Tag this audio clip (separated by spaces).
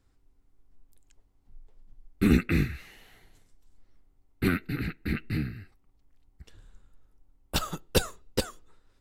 cough hack coughing